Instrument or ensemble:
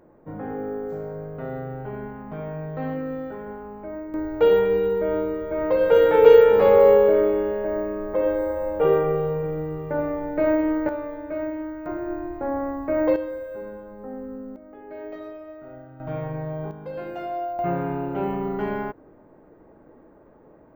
solo piano